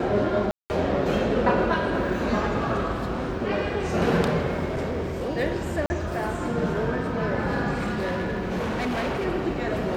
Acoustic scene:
crowded indoor